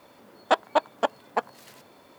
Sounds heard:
chicken and rooster, fowl, livestock and farm animals and working animals, animal